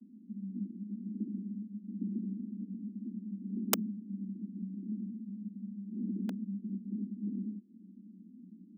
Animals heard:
Eurasian Skylark